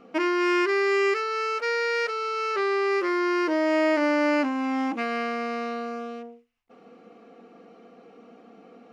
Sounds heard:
wind instrument and woodwind instrument, musical instrument, music